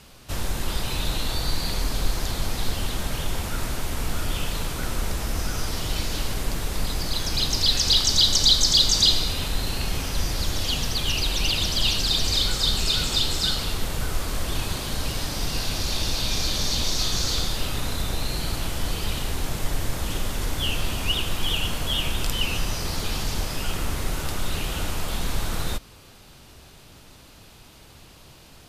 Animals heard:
American Crow, Black-throated Blue Warbler, Chestnut-sided Warbler, Eastern Wood pewee, Ovenbird, Red-eyed Vireo, Scarlet Tanager